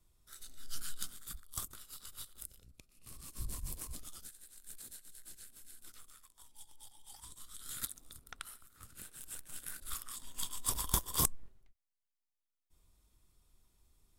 Brushing teeth
dental, cleaning, water, hygiene